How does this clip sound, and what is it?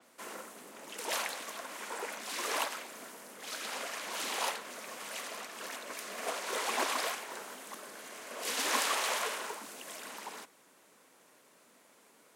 20130405 soft.waves.13
soft waves splashing on the beach at Pehoe Lake (Torres del Paine National Park, Chile)